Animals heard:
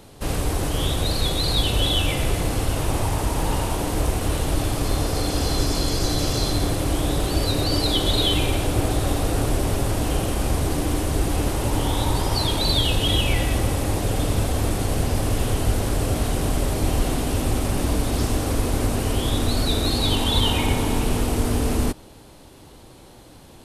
Ovenbird, Veery